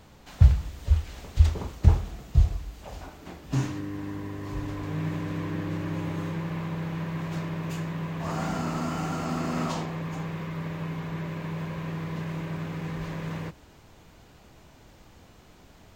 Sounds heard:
coffee machine, footsteps, microwave